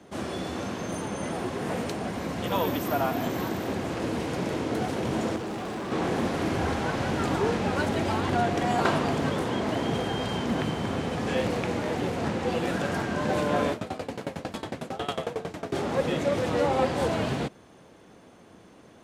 Las ramblas
Point of reference for the life of Barcelona. Also for tourists visiting the city. Huge din of big city. It seems dense traffic, but there's just one travel lane in each direction. And bettween the sounds of traffic, people: people going from top to bottom, without stopping, infinite, in a continuous boil and with intonations of different languages: Italian, German, English, Arabic, African ... Flowing of human activity in one of the bet known walking areas in Barcelona. Overwhelming. Ah! and of course, bikes, everlasting in Barcelona, with their bells announcing their coming.
barcelona, ramblas, soundscape